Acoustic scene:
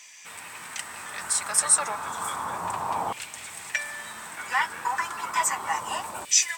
car